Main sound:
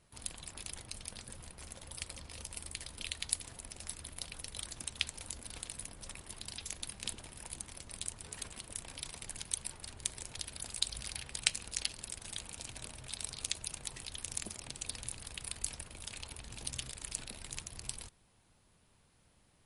rain